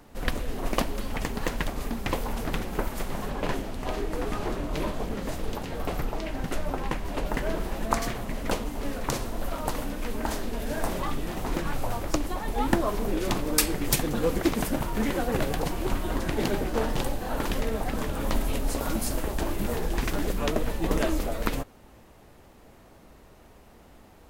0018 Footsteps stairs
People walking stairs and talk. Metro station.
20120112
field-recording, korean, seoul, stairs, voice